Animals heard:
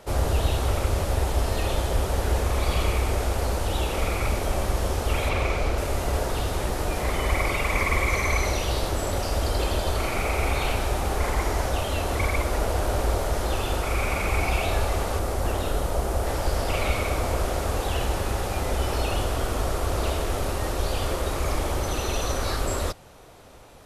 Red-eyed Vireo, Song Sparrow, Wood Thrush